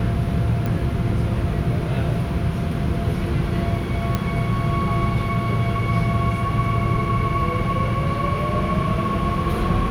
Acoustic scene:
subway